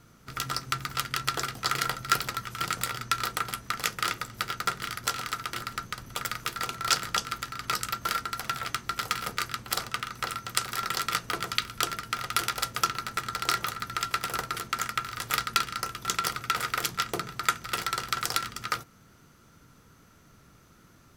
Rain Gutter Downspout
Water running down a gutter downspout hitting the bottom.
Recorded with a Zoom H2.
drops, rain